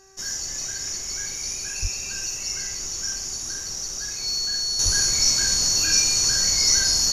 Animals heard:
Amazonian Trogon, Hauxwell's Thrush, Plain-winged Antshrike, Striped Woodcreeper